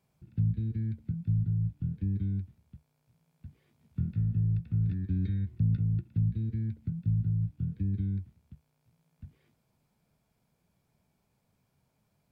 Aminor Funk BassGroove 83bpm
Aminor_Funk_BassGroove_83bpm
Bass Guitar | Programming | Composition